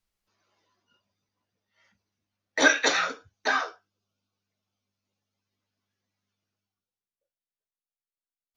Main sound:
cough